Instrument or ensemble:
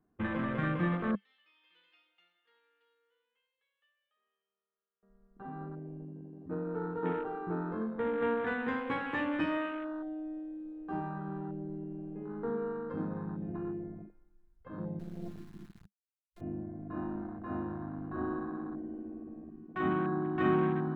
solo piano